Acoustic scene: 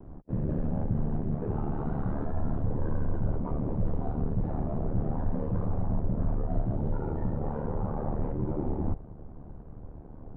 cafe